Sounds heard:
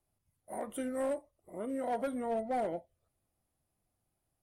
speech, human voice